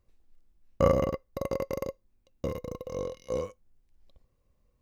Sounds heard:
burping and eructation